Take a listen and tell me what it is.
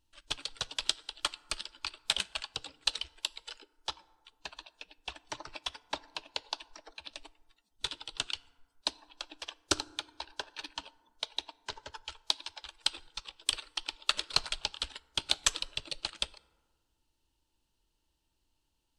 keyboard/Teclado typing/teclear 01 foley
Foley form a old keyboard with a NW-700